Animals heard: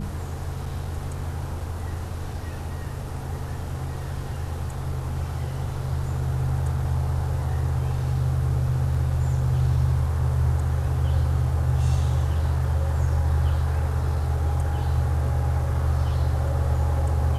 Blue Jay, Gray Catbird, unidentified bird